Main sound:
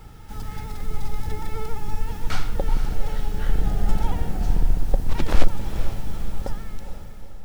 mosquito